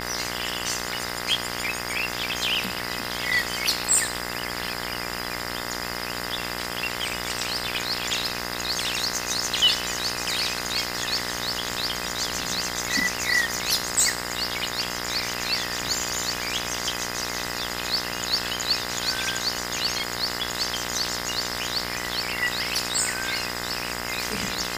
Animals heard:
Red-cheeked Cordonbleu